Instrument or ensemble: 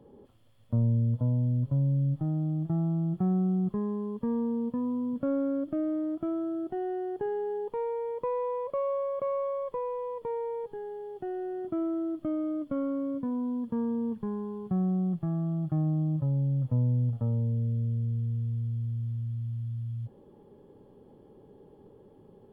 electric guitar